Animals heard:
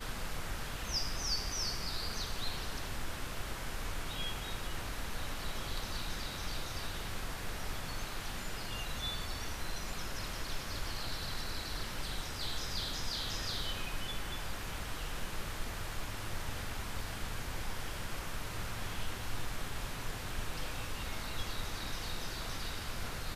Hermit Thrush, Louisiana Waterthrush, Ovenbird, Winter Wren